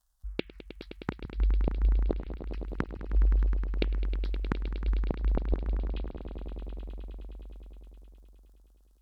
Drumloop Lo-fi base 1 - 2 bar - 70 BPM (swing)
Beat with old electronic elements (808)...